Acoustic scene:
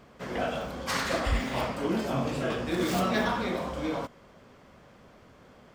restaurant